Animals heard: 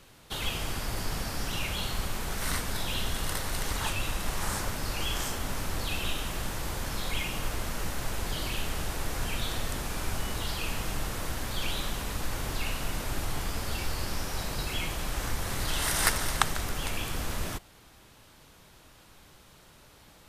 Black-throated Blue Warbler, Red-eyed Vireo